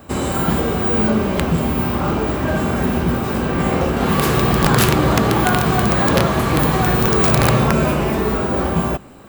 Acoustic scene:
cafe